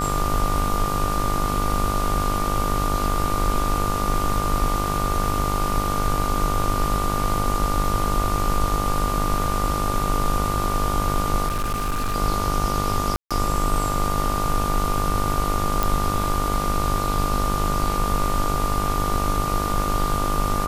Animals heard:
Blackburnian Warbler